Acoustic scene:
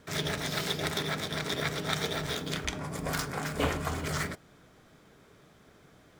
restroom